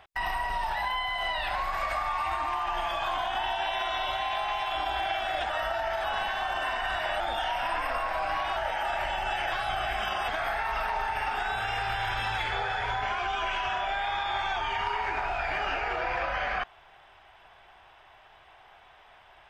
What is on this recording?
Cyclists Protest in June 2014, Chile